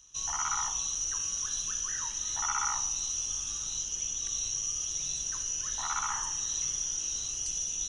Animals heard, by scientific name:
Phyllomedusa sauvagii